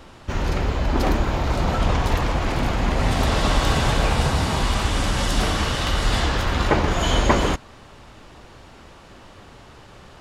Downtown LA 11
One in a set of downtown los angeles recordings made with a Fostex FR2-LE and an AKG Perception 420.